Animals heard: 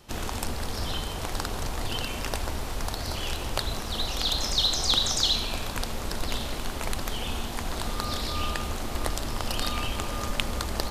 Ovenbird, Red-eyed Vireo